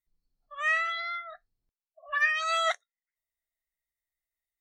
Cat Meow
My friend's cat Robert meows a lot and I was able to catch some on a recording.
Recorded in Columbia, MD
Recorded With ZOOM H6
Microphone: AT8035
16 Bit